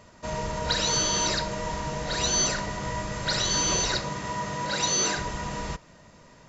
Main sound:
slide rail